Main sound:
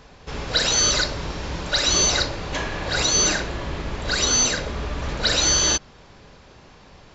slide rail